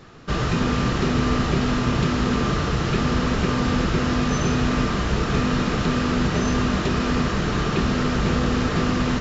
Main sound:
slide rail